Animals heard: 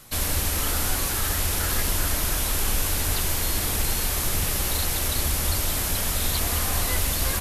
Erckel's Francolin, Eurasian Skylark